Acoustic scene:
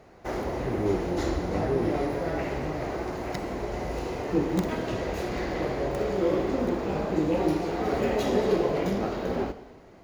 crowded indoor